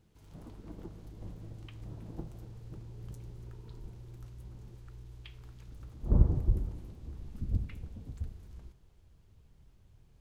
Gentle Rain Trickle with Thunder
recorded at Schuyler Lake near Minden, Ontario
recorded on a SONY PCM D50 in XY pattern
rain, thunder, trickle